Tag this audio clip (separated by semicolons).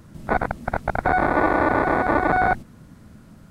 beep; click; digital; glitch; noise; stretch